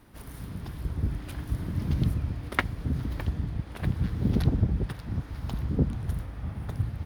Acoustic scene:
residential area